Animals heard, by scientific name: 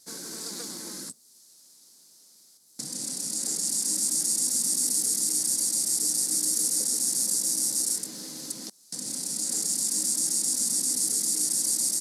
Gomphocerippus rufus